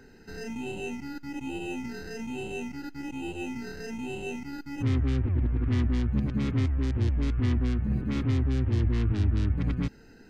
dubstep blood bath
fl studio dubstep with synth and bass drop
dubstep, low, beautiful, effect, bass, grime, wobble, sub, Dub, substep, Wobbles